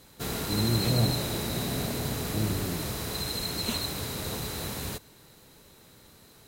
Tansania, koirat, koiralauma, yö / Tanzania, dogs in the night, pack of dogs barking, growling and whining, crickets in the bg
Lauma vihaisia koiria Sansibarin yössä. Haukuntaa, murinaa ja ulvontaa, joka vähitellen vaimenee. Taustalla sirkkoja.
Paikka/Place: Sansibar
Aika/Date: 01.10.1989
Africa, Afrikka, Domestic-Animals, Field-Rrecording, Finnish-Broadcasting-Company, Pets, Soundfx, Tehosteet, Yle, Yleisradio